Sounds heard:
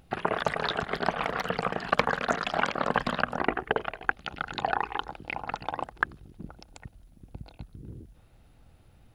sink (filling or washing), domestic sounds and home sounds